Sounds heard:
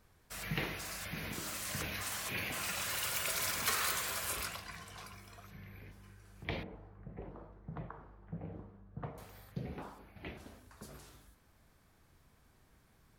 footsteps, running water